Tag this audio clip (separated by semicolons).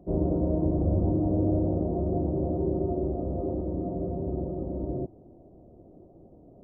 dreamy; multisample; soundscape; artificial; ambient; evolving; drone; pad; smooth